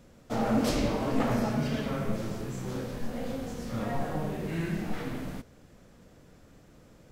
University Hallway People
People talking inside a hallway at HTW Berlin.
man, words, voice, talking, vocal, male, people, voices, word, ambience, uni, speaking, speech, background-noise, boy, university, human, talk, woman, female, noise, walla, girl, german, text